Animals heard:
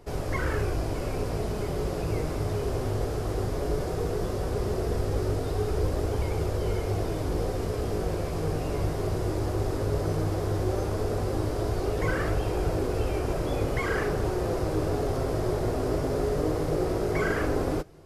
Red-bellied Woodpecker